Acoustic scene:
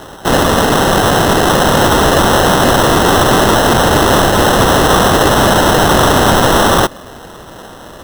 kitchen